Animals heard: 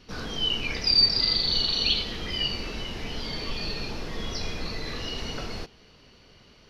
Apapane